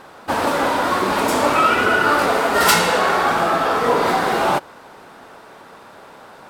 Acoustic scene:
crowded indoor